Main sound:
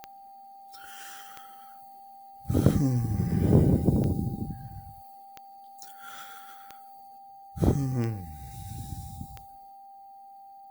sigh